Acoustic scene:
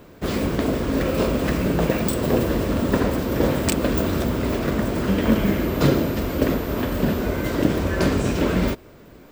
subway station